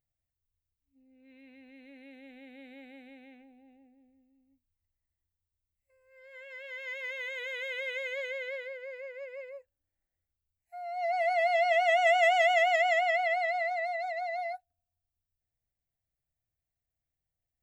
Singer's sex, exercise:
female, long tones